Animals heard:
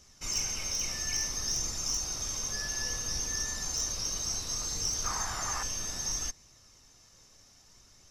Black-throated Antbird, Cinereous Tinamou, White-winged Becard